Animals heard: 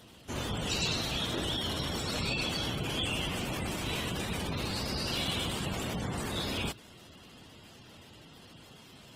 American Robin, Black-throated Green Warbler, Mourning Warbler, Red-eyed Vireo, Veery